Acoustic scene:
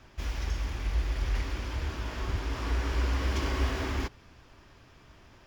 street